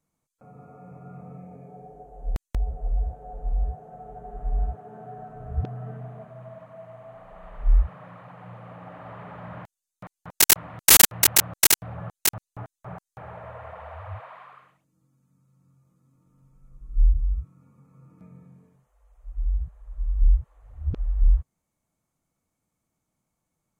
Swamp chaos
Very bizarre sounds emanating from the dark deep bowels of the balmy and humid swamplands!
CAUTION! Due to the frightening nature of this clip, parental advisory is recommended!
LOL!